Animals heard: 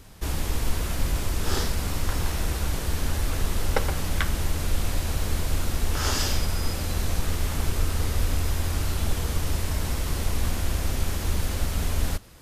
Black-throated Green Warbler